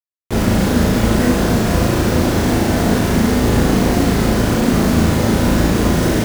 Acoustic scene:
subway